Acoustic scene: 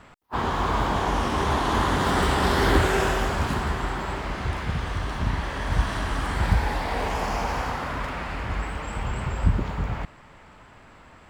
street